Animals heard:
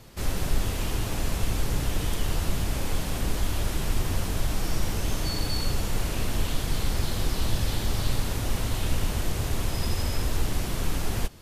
Black-throated Green Warbler, Ovenbird